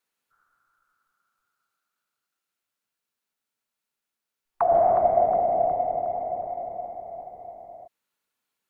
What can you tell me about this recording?
Sonar pings assorted
A series of sonar pings at various pitches
ping, sonar, synth